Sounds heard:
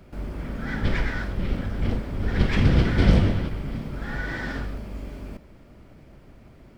wind